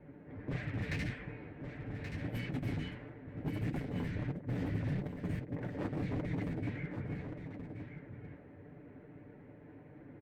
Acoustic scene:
residential area